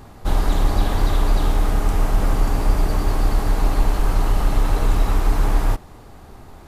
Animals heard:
Ovenbird, Red-winged Blackbird